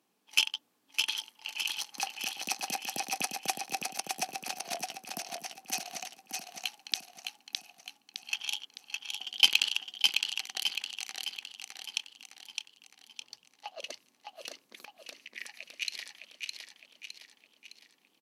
Pill Bottle & Pills
Pill bottle opened, pills emptied, put back inside, and bottle closed.